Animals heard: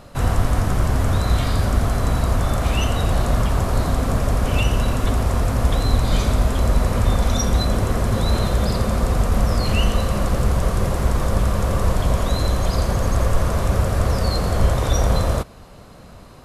Common Grackle, Eastern Phoebe